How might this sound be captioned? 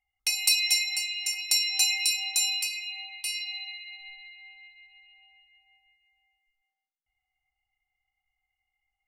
Recording of a hand bell being rung. Good for old house pull-type bell etc
old-door-bell, school-bell, hand-bell